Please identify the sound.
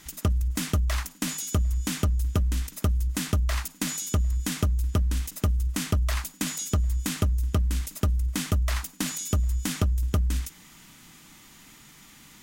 185 Drum n Bass
Layered Drumsounds and Tonal. Build with Polyplex (Reaktor) Shaped and Compressed
Created in Music Studio
Bass, Dnb, Drum, Drums, Loop, n